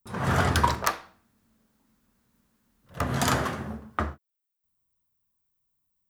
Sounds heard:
drawer open or close, wood, domestic sounds and home sounds